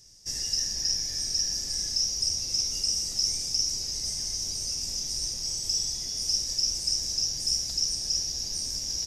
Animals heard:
Buff-throated Woodcreeper, Great Tinamou, Hauxwell's Thrush, Plain-winged Antshrike